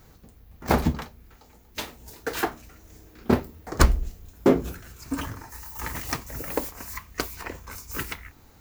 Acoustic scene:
kitchen